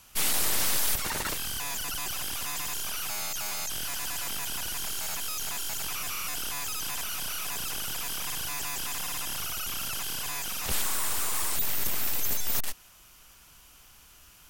Raw import of a non-audio binary file made with Audacity in Ubuntu Studio
raw, noise, digital, distortion, glitches, computer, random, data, electronic, harsh